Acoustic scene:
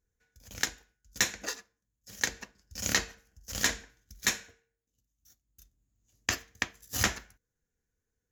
kitchen